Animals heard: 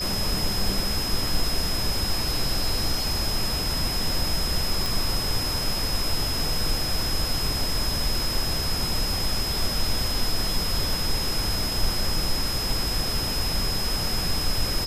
Black-throated Blue Warbler